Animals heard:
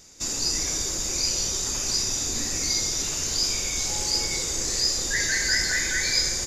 Hauxwell's Thrush, Screaming Piha, Solitary Black Cacique, Spot-winged Antshrike